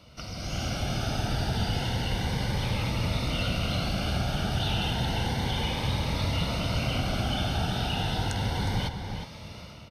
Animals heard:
Black-throated Blue Warbler, Black-throated Green Warbler, Red-eyed Vireo